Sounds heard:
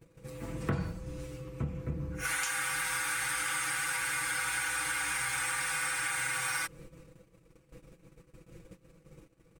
running water